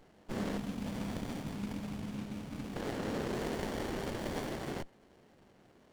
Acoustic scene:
street